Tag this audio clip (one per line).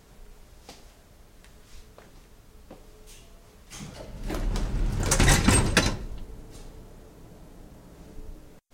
ambience
close
doors
down
elevator
entering
machine
open
slide
steps
up